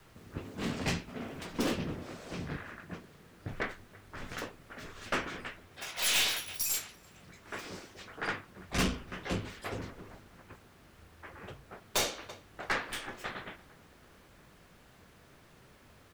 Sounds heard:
door open close, footsteps, keychain, light switch